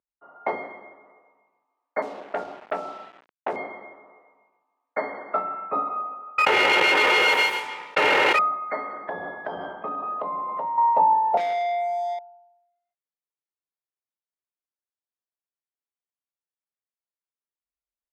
Dark loops 022 melody 80 bpm
piano, dark, bass, loop, loops